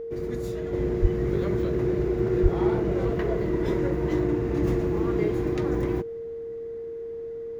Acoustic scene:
subway